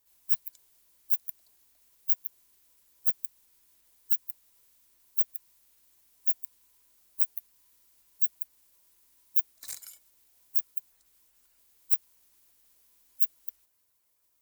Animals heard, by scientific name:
Phaneroptera falcata